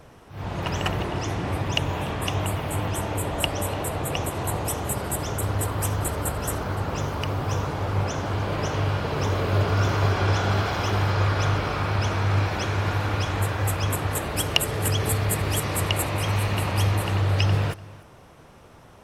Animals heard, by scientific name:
Yoyetta celis